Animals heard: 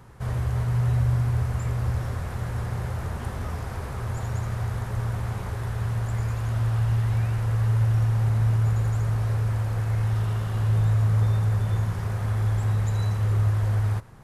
Black-capped Chickadee, Song Sparrow